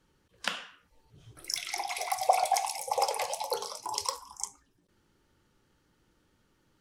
AGUA NO COPO
glass, liquid, water